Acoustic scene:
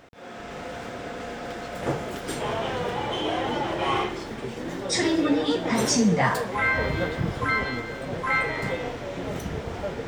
subway